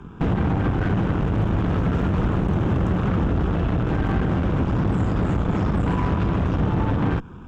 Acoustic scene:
park